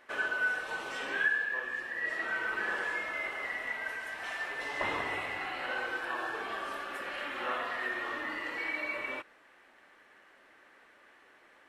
in front of dean's office200910
20.09.2010: about 11.00. I am waiting for Mrs Hania from PhD dean's office. I was trying to set my last doctoral exam. Near of me some guy was talking by his mobile. In the background other guy was whistling the French anthem.
deans-office, echo, faculty-of-history, french-anthem, hall, people, poland, poznan, steps, university, voice, waiting, whistle